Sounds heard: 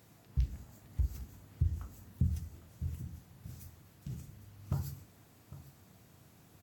footsteps